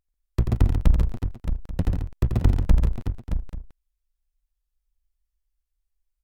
Billy the Boxer count4
Another novelty Industrial LOOP! Made from BtB1!